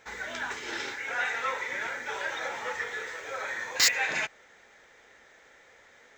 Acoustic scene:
crowded indoor